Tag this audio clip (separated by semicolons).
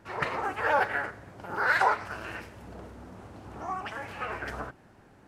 cat; field-recording; fight; meow; street